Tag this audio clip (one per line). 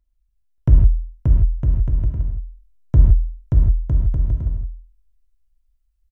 shot
one
sample
Drum